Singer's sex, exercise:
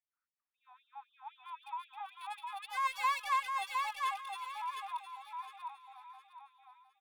female, arpeggios